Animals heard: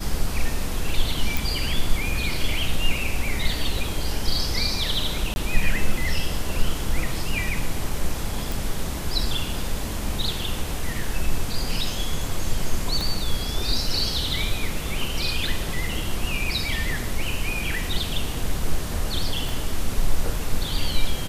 Black-and-white Warbler, Eastern Wood pewee, Mourning Warbler, Red-eyed Vireo, Rose-breasted Grosbeak